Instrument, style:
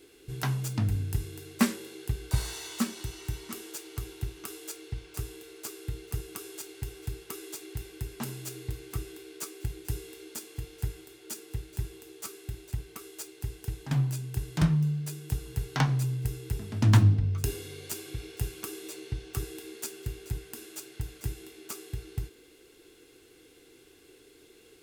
drum kit, latin